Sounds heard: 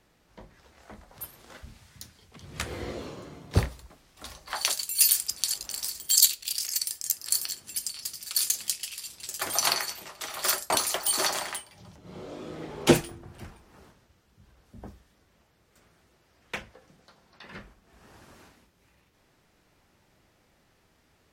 keychain, wardrobe drawer open close